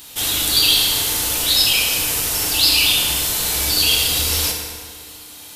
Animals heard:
Red-eyed Vireo, Winter Wren